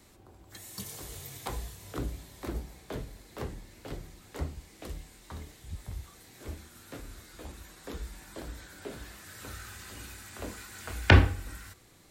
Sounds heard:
footsteps, running water, wardrobe drawer open close